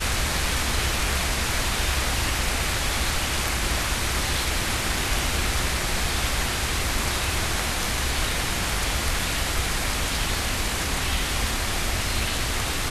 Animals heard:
Red-eyed Vireo